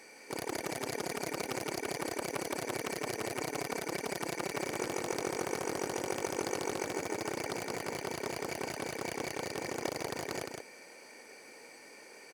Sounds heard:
drill, power tool, tools